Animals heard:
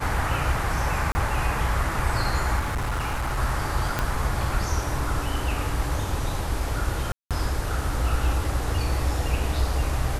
American Crow, Gray Catbird, Northern Cardinal